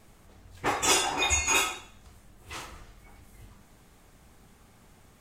Kitchen noises microwave
6 minutes 20 secs of Lunch time Kitchen noises with cooking eggs, microwave open close and use, gas hiss, mugs clings, light washing up noises open drawers reset pans, cups and mugs
clings, cooking, eggs, gas, hiss, Kitchen, microwave, mugs, up, washing